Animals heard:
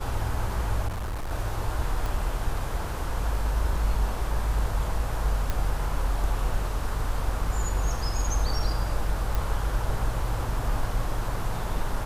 Brown Creeper